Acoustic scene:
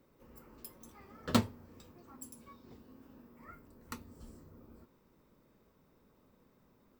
kitchen